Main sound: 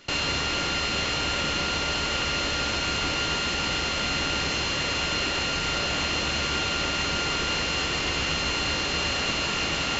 pump